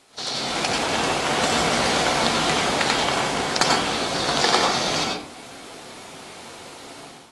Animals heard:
Ovenbird, Red-eyed Vireo